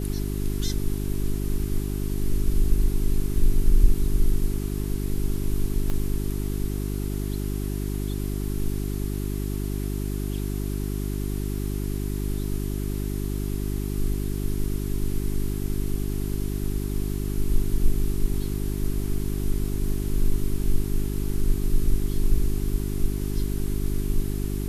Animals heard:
Hawaii Amakihi, House Finch